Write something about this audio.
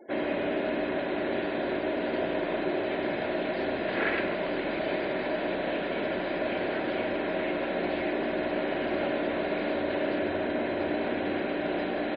060815 teren fabryki
06.08.2015: fieldrecording made during an ethnographic resarch (cultures of freight project). The factory noise recorded in Szczecinek (in POland). Recorder Zoom H1.